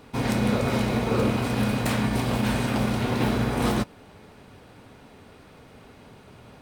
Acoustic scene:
crowded indoor